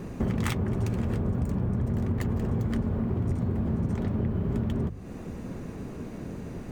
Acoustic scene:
car